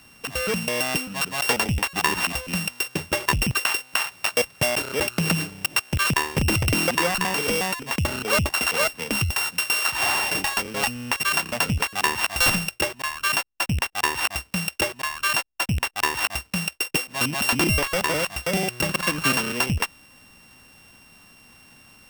Otter Drummer
An old recording made with a tool I developed in Max/MSP called "Smooth Otter"